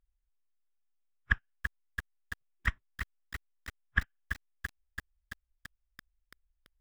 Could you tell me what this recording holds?
Sonido de la fricción del aire al mover un tubo delgado contra el aire
fricci, n, Tubo, viento